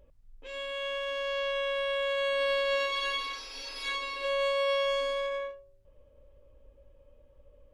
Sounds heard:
bowed string instrument, musical instrument, music